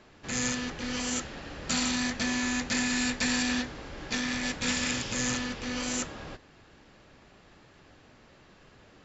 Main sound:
slide rail